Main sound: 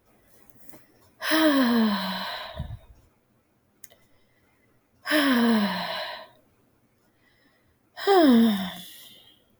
sigh